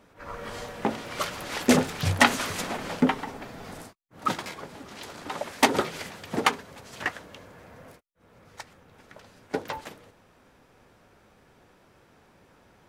Auto Rickshaw - Getting In, Getting Out, Getting In
Bajaj Auto Rickshaw, Recorded on Tascam DR-100mk2, recorded by FVC students as a part of NID Sound Design workshop.
Autorickshaw, Ric, Rick, Auto, Richshaw, Tuk, India